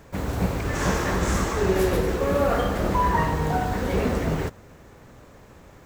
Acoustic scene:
elevator